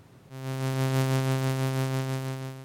Retro Noise 01
Noise with low tapping sounds in between.
Thank you for the effort.
8bit, computer, cool, effect, game, old, original, retro, sample, school, sound, tune